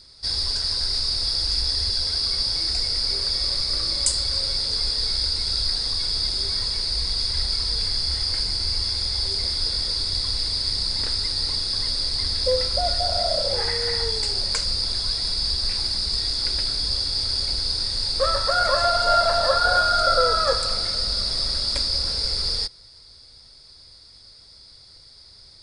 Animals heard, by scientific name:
Boana albopunctata